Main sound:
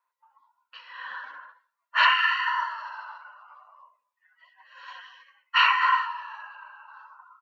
sigh